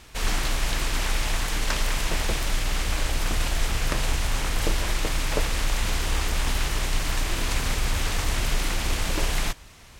Rain-OC818
Recording of a light rain in a garden, with Nagra EMP preamp, Nagra VI recorder and Austrian Audio OC818 microphones in ORTF